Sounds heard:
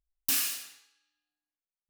hi-hat, cymbal, percussion, musical instrument, music